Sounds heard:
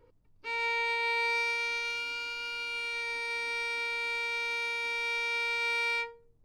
bowed string instrument, musical instrument, music